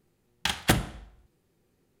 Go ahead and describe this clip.
wood door closes